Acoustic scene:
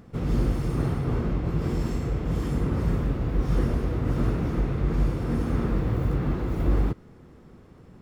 subway